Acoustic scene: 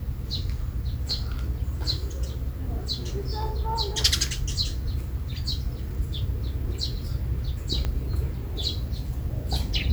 park